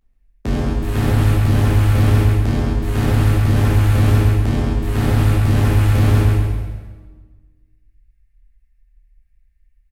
Electro Síncopa media
Ritmo métrica binaria de 4 pulsos y 4 compases. El sonido agudo marca la síncopa.
Síncopa --> 3
Binary metric rhythm of 4 pulses and 4 compasses. The high sound marks the syncopation.
Syncope --> 3